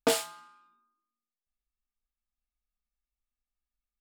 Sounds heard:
snare drum, drum, percussion, musical instrument, music